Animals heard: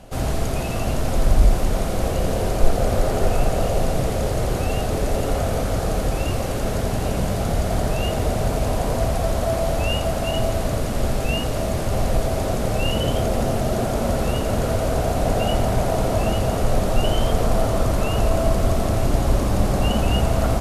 Canada Goose